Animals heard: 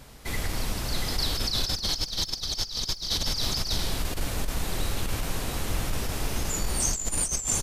American Robin, Black-throated Green Warbler, Blackburnian Warbler, Ovenbird